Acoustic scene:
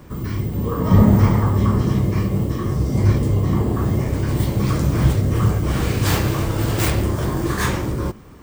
elevator